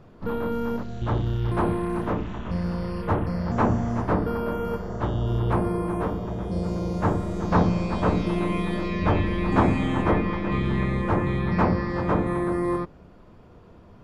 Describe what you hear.
This loop has been created using the program Live Ableton 5 and someof the instruments used for the realization Usb Sonic Boom Box severalsyntesizer several and drums Vapor Synthesizer Octopus Synthesizer WiredSampler Krypt electronic drum sequencer reaktor xt2 Several syntesizer diGarageband 3